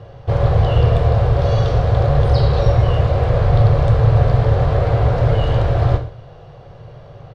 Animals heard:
Gray Catbird